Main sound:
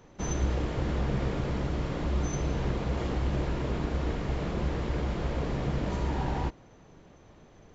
fan